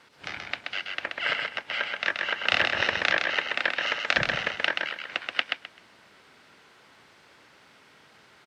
Bed Sex Sounds
Bed Sounds when making love.